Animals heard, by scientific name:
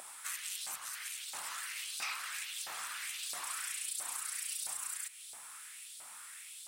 Tettigonia cantans